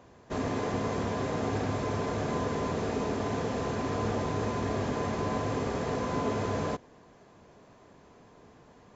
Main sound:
fan